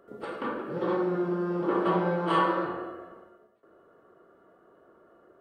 The CD stand is approximately 5'6" / 167cm tall and made of angled sheet metal with horizontal slots all the way up for holding the discs. As such it has an amazing resonance which we have frequently employed as an impromptu reverb. The source was captured with a contact mic (made from an old Audio Technica wireless headset) through the NPNG preamp and into Pro Tools via Frontier Design Group converters. Final edits were performed in Cool Edit Pro. The objects used included hands, a mobile 'phone vibrating alert, a ping-pong ball, a pocket knife, plastic cups and others. These sounds are psychedelic, bizarre, unearthly tones with a certain dreamlike quality. Are they roaring monsters or an old ship breaking up as it sinks? Industrial impacts or a grand piano in agony? You decide! Maybe use them as the strangest impulse-responses ever.